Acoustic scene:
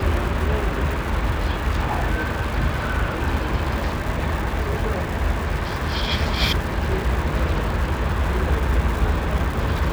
residential area